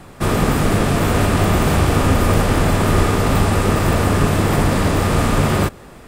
Underground Air Conditioner Unit
Zoom h6 recording of a particularly noisy subway air conditioning unit.
mechanical, fan